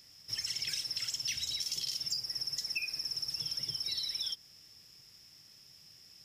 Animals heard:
Red-backed Scrub-Robin, White-browed Sparrow-Weaver